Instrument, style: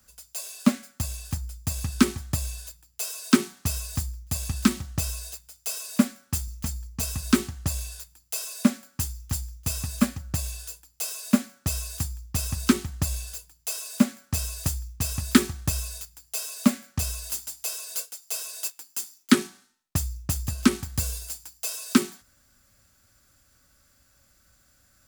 drum kit, hiphop